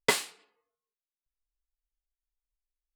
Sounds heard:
snare drum, drum, percussion, musical instrument, music